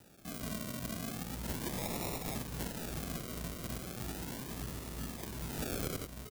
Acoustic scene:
park